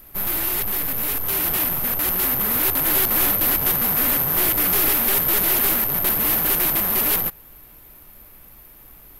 A small collection of audio clips produced on Knoppix Linux system.
I've been doodling with sounds for about 4-5 yrs. I'm no professional, just a semi-weird guy that likes to make weird sounds! LOL!